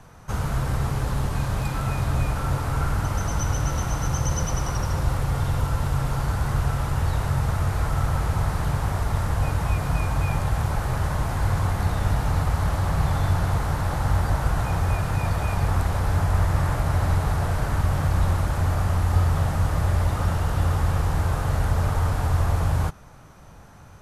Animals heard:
Downy Woodpecker, Tufted Titmouse